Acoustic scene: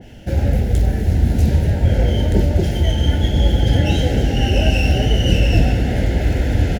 subway station